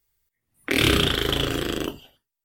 tongue funny sound
mouth, human, flicker, tongue